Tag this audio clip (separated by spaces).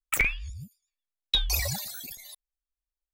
fx funny soundeffect oldschool computing bleep data cartoon computer soundesign digital sci-fi lab movie analog spaceship scoring effect future retro space off commnication energy soundtrack signal info laser loading film